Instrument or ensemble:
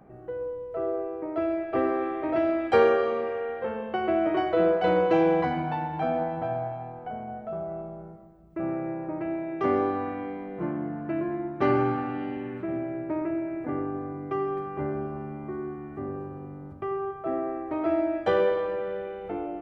solo piano